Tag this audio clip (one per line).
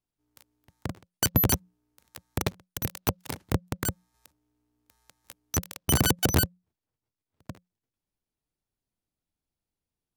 beep
computer
glitch
bleep
pop
interference
electronic
digital
click
noise
blip